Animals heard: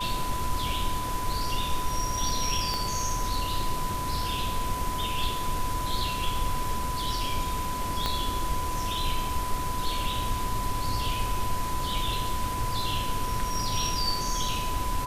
Black-throated Green Warbler, Red-eyed Vireo